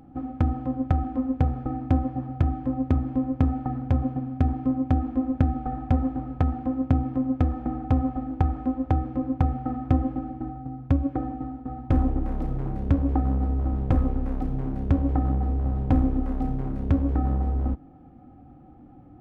Interscope (stealth music)
Background music for suspenseful and stealth scenes, 120.00 bpm, 1 bar 1/4, Made in Ableton live
STIX